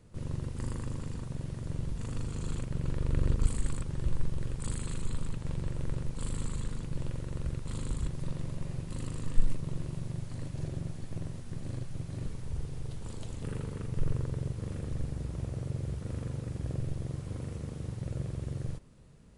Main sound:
cat meow